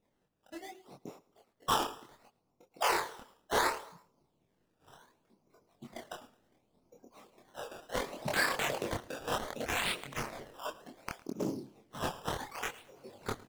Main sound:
dog bark